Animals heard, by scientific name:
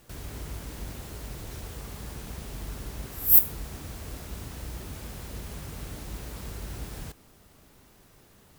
Poecilimon affinis